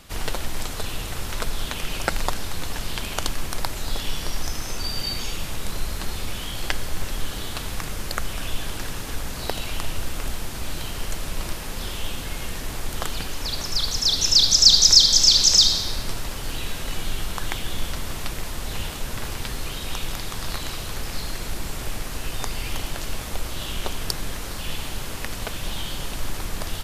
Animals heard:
Black-throated Green Warbler, Ovenbird, Red-eyed Vireo